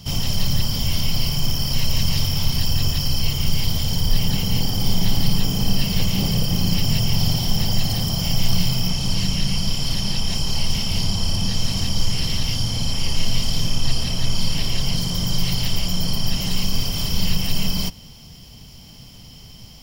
So last night my dad was like "OMG TONS OF CRICKETS" and I was like "There can't be that many crickets" so I went outside and was like "OMG TONS OF CRICKETS" so I grabbed my Samson C01U condenser mic and my laptop, headed out and recorded this.
Now sadly I live in a part of city near 5 major roads/freeways, so there was bound to be quite a lot of background car noises. It's relatively minor.
Mostly crickets with some insects I don't recognize in here.
Enjoy.